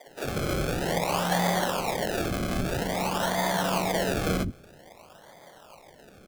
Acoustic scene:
elevator